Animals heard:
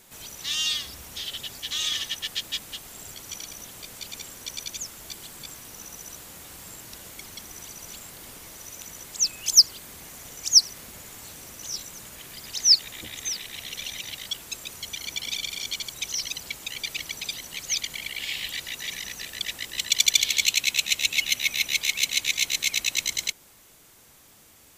Blacksmith Lapwing, Egyptian Goose, Western Yellow Wagtail